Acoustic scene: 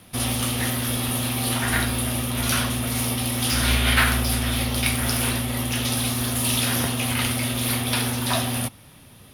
restroom